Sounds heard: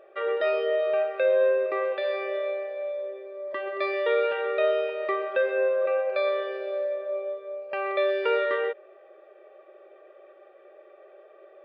guitar, plucked string instrument, musical instrument, music